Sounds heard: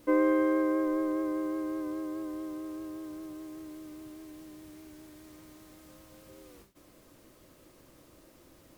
guitar, plucked string instrument, musical instrument, music